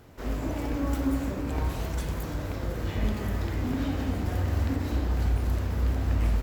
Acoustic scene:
subway station